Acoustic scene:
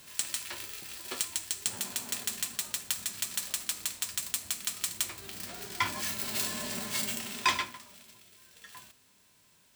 kitchen